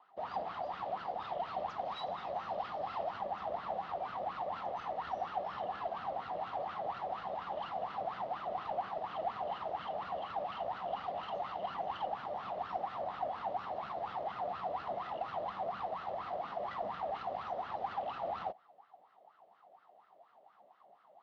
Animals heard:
Rufous Chatterer, Yellow-breasted Apalis